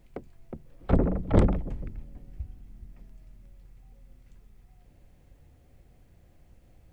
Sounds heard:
thump and thud